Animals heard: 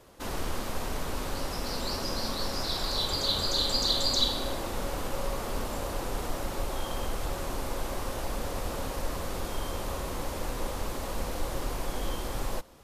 Common Yellowthroat, Hermit Thrush, Ovenbird